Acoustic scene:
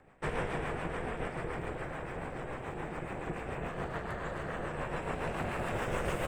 street